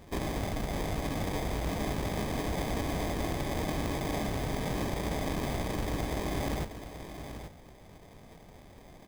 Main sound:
fan